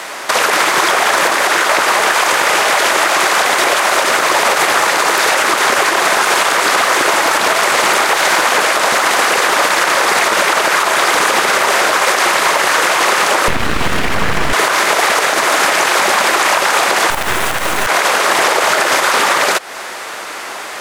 Eight minutes of flowing water (close-up), with small dogs barking every now and then. The title of the sample 'acequia' is the Spanish word for a community operated waterway used for irrigation. Recorded at night near Carcabuey (Cordoba, S Spain) with a pair of Shure WL183 mics, Fel preamp, and Olympus LS10 recorder